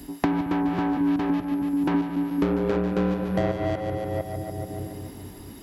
bassdrum line done with a mam adx-1. played by a midisequence by a mam sq-16. pitched sound
mam, ax-1, bassdrum